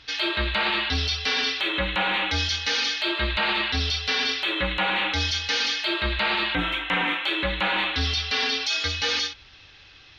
Random Sounds Breakbeat Loop
sounds, effected, breakbeat